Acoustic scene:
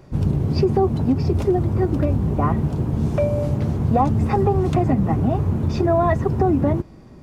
car